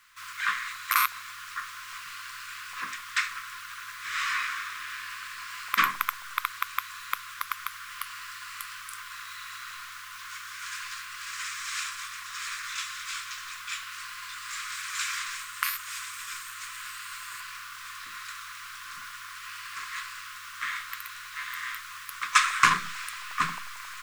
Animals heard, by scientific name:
Isophya modesta